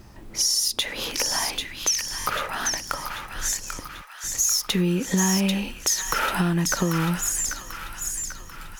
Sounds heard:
whispering, human voice